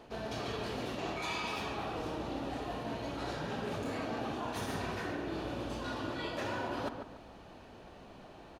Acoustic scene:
restaurant